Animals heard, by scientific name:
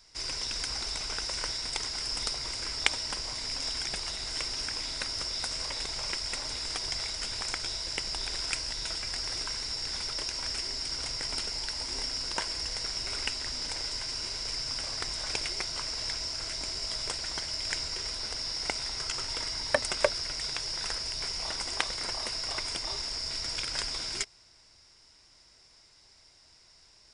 Boana lundii, Dendropsophus cruzi